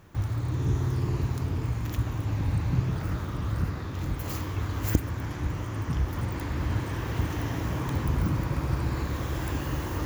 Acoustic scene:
street